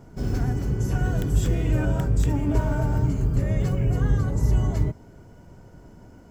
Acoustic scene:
car